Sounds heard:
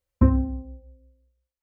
bowed string instrument, musical instrument, music